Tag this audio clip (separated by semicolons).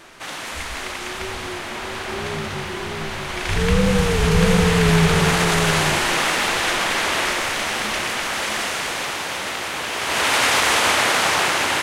howl; loop; request; stereo; wind